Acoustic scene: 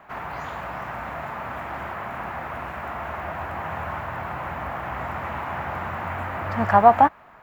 residential area